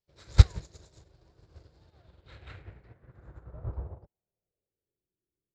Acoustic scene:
park